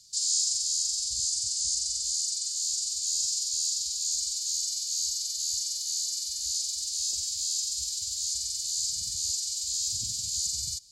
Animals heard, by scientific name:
Hadoa duryi